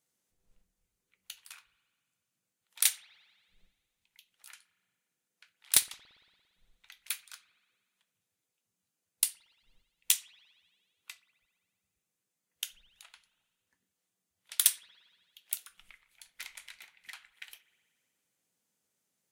revolver clicks 03
Random revolver clicks from a Colt 45 and a Colt Navy replica.